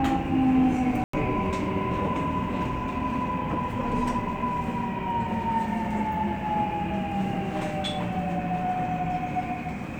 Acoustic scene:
subway